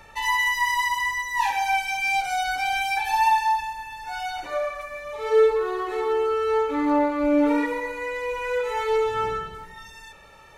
Violin in the hotel
Recording of a Violin